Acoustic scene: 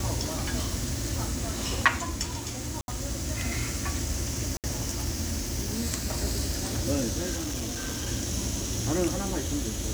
crowded indoor